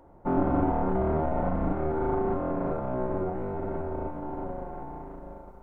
A drone created from processed sawtooth waveforms.
buzzing, drone, harmonic, metallic, resonant